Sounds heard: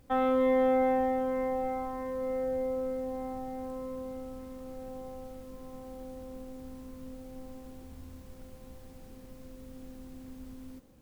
piano, keyboard (musical), musical instrument, music